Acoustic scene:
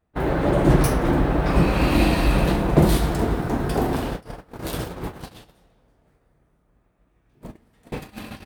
elevator